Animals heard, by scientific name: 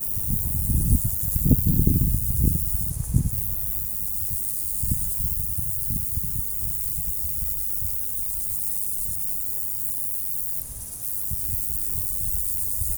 Bicolorana bicolor